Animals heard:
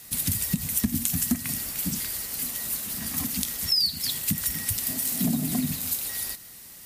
Mocking Cliff-Chat